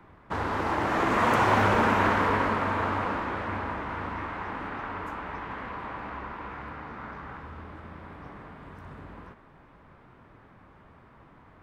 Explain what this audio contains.
Car Bys London Greenwich 02 16Feb2013
This is a raw recording of car bys in London, UK. It'll need an edit and clean up for use.